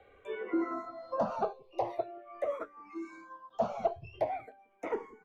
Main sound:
cough